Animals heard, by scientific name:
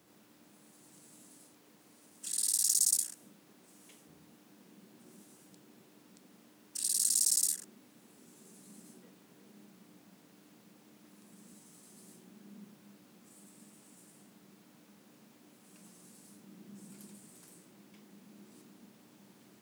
Chorthippus eisentrauti